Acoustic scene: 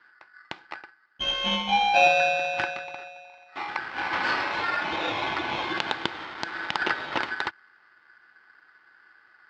elevator